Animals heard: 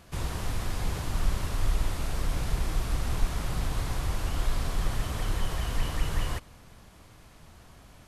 Northern Cardinal